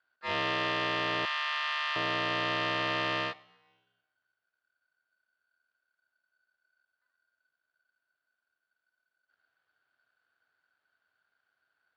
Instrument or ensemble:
accordion